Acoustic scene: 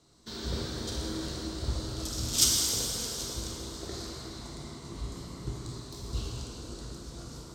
residential area